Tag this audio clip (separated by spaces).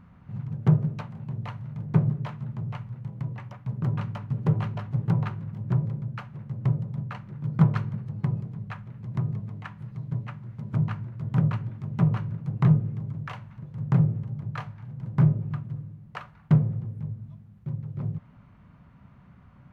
Japan traditional field-recording Taiko France atmosphere drummers drums ambience music-festival Japanese Paris street fete-de-la-musique soundscape